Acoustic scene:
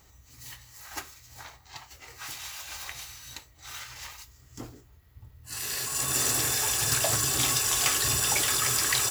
kitchen